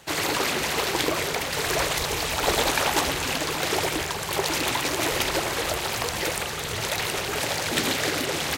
River Wandle - Shallow River Medium Flow
Recording of a medium paced shallow river made with a pair of NTG1s in XY arrangement into a Tascam DR-40. No processing other than a low cut to take off the worst of the rumbles and some editing to take off some bumps and gusts of wind.
Further notes:
There's a little traffic in the background. This is London.
The recording was made by hanging the mics by a rope over a bridge over the water - the panning, therefore, is allover the shop as they twist and turn all over the place.
It's not always very obvious but one of my cables was dodgy and every so often you can hear a quiet, high squeak, I think, because of this. Sorry.
field-recording, traffic